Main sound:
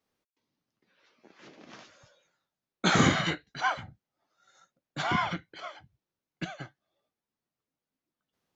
cough